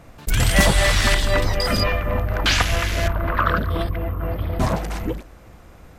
Simple Mutate (Monster)
Sound used for the morphing of a monster.
Effect, Monster, Sound, UFO